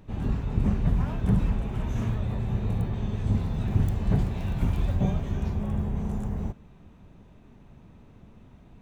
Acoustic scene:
bus